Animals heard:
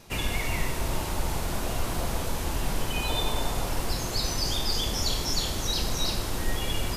Indigo Bunting, Rose-breasted Grosbeak, Wood Thrush